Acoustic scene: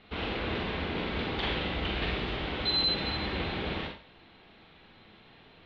subway station